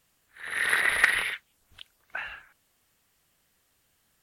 Guy Drinks a cup of coffee. Sweeps the liquid of the cup.